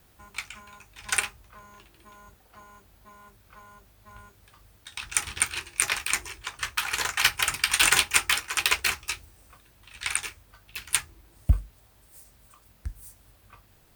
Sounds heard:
keyboard typing